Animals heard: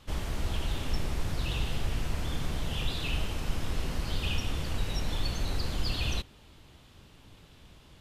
Red-eyed Vireo, Winter Wren